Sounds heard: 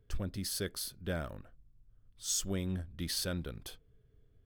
male speech and man speaking, speech, human voice